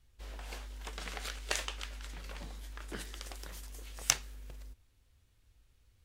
Paper Tear
Some sounds of pieces of paper being torn. Recorded with ME-66 into Tascam DR40
paper, rip, ripping, tear, tearing